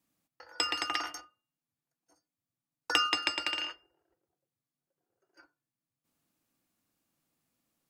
Glass Drop Knock On Table Floor Pack
Shattering, Crash, Knock, Crack, Dinner, Cleaning, Clinking, Wine-Glass, Clink, Breaking, Glass-Jar, Foley, Glass-Cup, Spoon, Kitchen, Fork, Ding, Dong, Broken, Table, Cracking, Jar, Cutlery, Metal, Shatter, Breaking-Glass, Glass, Hit, Glass-Bowel, Knife